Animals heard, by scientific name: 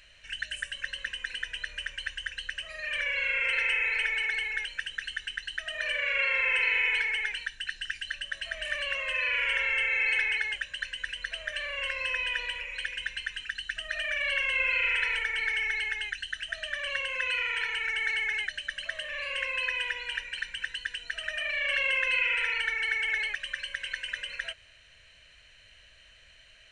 Leptodactylus podicipinus, Physalaemus albonotatus